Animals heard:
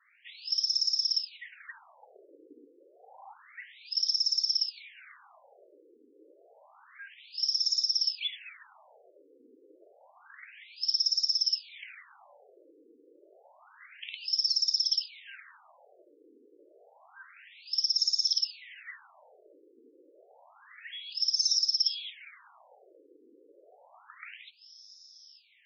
Slate-colored Boubou, White Helmetshrike